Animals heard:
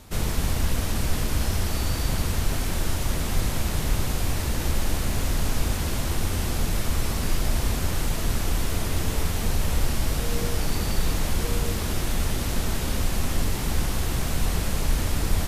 Black-throated Green Warbler